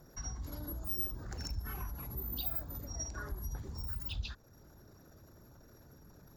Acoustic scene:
park